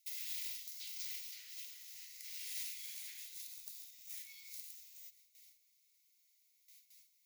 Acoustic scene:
elevator